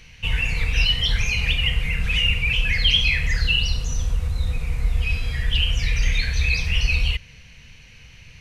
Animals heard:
Iiwi, Red-billed Leiothrix